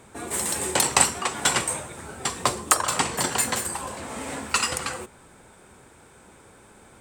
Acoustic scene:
restaurant